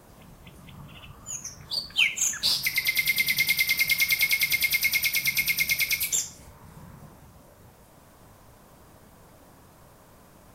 Usignolo - Nightingale
A nightingale in the north of Italy at about 10 p.m.
bird, nightingale, birds, usignolo, spring, field-recording, night, nature, birdsong, Italy